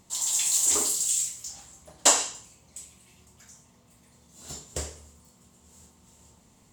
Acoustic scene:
restroom